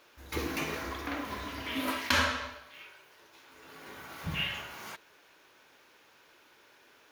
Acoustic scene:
restroom